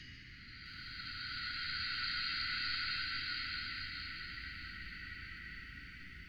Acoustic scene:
elevator